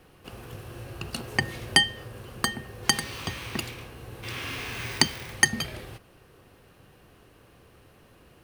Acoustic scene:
restaurant